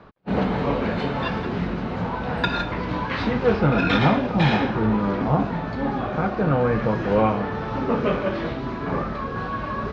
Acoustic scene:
restaurant